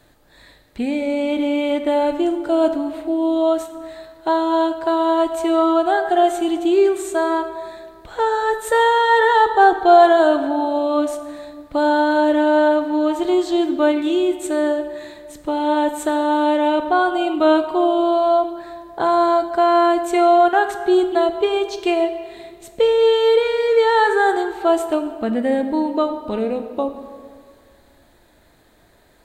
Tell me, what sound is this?
Mama`s songs
ukraine, song, mama